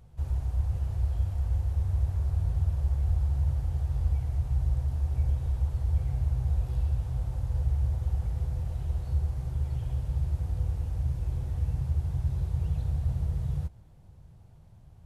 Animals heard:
Red-eyed Vireo